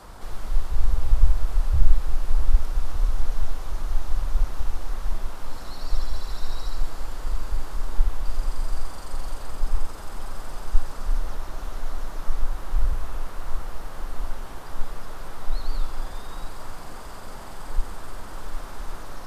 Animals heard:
Eastern Wood pewee, Pine Warbler, Red Squirrel